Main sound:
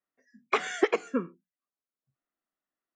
cough